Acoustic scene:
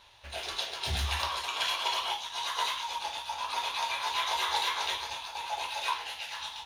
restroom